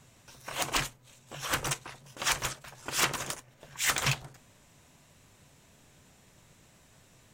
Scissors cutting paper, that's about it